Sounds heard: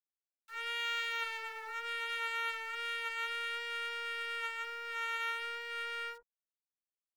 trumpet, brass instrument, musical instrument, music